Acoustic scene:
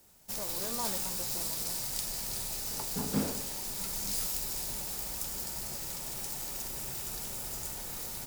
restaurant